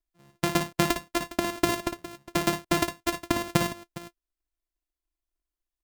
BuzzyPercussion 125bpm02 LoopCache AbstractPercussion
Abstract Percussion Loop made from field recorded found sounds
Percussion, Abstract